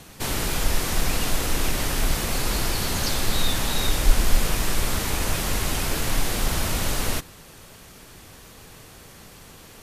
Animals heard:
Mountain Chickadee, Yellow-rumped Warbler